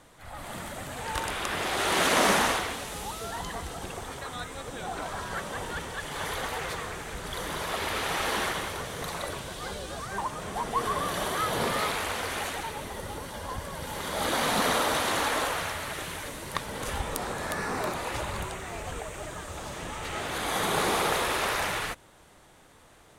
vacation beach1
beach, coast, field-recording, japan, japanese, ocean, sea, seaside, shore, summer, surf, vacation, water, wave, waves